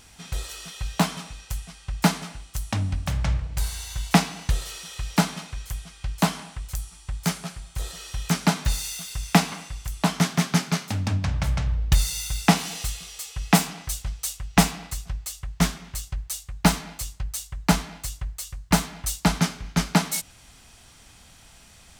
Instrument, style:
drum kit, rock